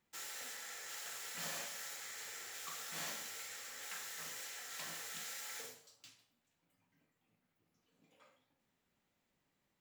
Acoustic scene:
restroom